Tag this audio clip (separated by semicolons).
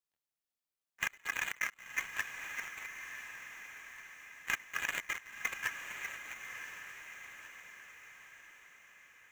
18-breaths-pm; ba; breathing; breathing-apparatus; foley; gas-mask; mask; respirator